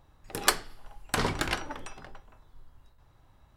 Door, Church, Close, E
Raw audio of closing a wooden church door with a large metal beam lock.
An example of how you might credit is by putting this in the description/credits:
The sound was recorded using a "H1 Zoom recorder" on 8th March 2016.